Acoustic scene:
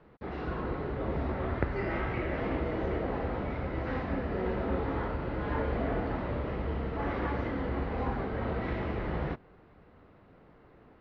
restaurant